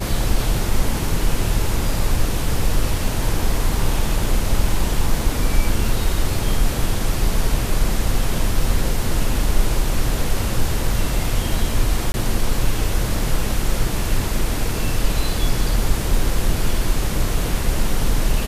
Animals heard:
Hermit Thrush, Ovenbird, Red-eyed Vireo